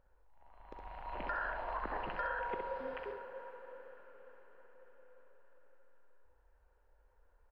distress signal
I designed this sound to be a distress beacon coming from some long lost spacecraft.